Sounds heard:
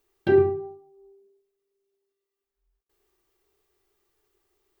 bowed string instrument, musical instrument, music